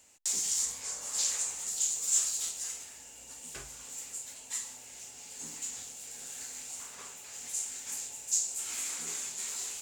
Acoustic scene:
restroom